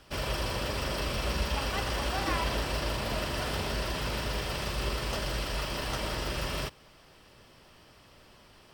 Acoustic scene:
residential area